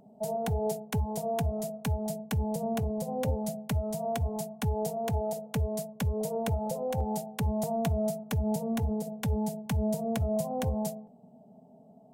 Trance Bass Beat
Trance beat Loop
bass, beat, corner, desighn, loop, muffled, music, sound